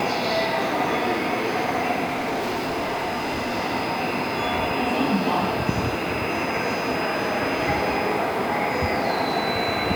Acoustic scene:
subway station